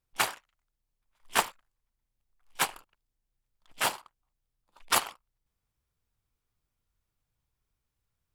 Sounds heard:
rattle